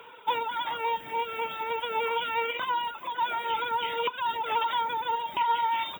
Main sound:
mosquito